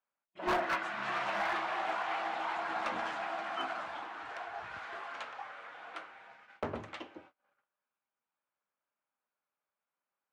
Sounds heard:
door open close, toilet flushing